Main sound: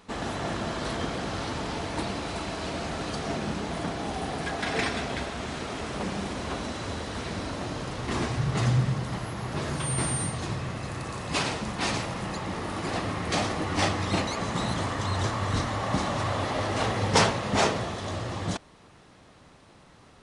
bus